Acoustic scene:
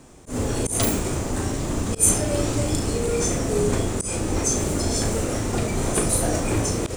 crowded indoor